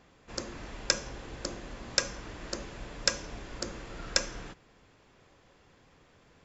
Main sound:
valve